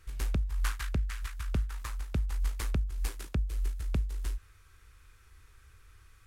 cyberpunk heist
Fast paced music part of a series of concept track series called "bad sector" sci-fi
bass, cyberpunk, digital, eguitar, electronic, fast, game, heist, music, noise, payday, sub, synth